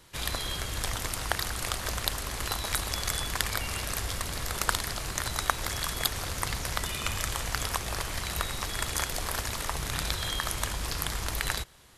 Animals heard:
Black-capped Chickadee, Wood Thrush